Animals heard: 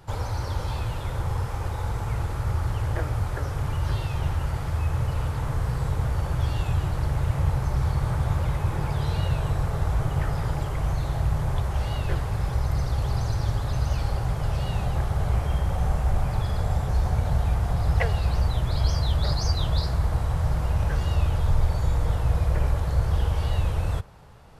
Common Yellowthroat, Gray Catbird